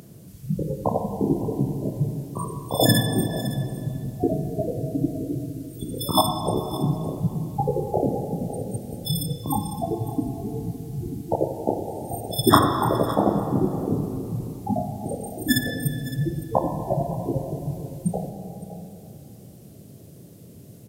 This sound was created by taking a file of solar irradiance data, and importing the data as a raw sound file using Audacity software. This is my first attempt to create sound from data; I hope to get better results later, but these may interest someone.
converted, data, irradiance, raw, solar, sun